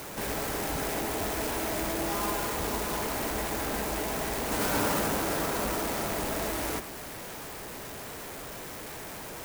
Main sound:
fan